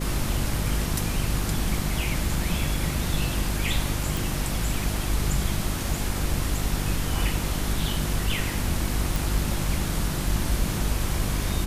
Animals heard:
Black-headed Grosbeak, Northern Flicker